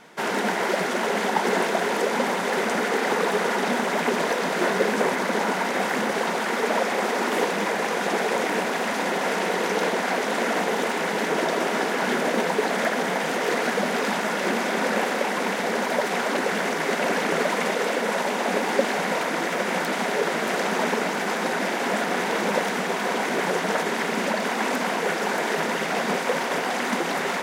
noise of a small stream. Recorded with Primo EM172 capsules inside widscreens, FEL Microphone Amplifier BMA2, PCM-M10 recorder. Near El Hoyo (Ciudad Real, Spain)
field-recording, Spain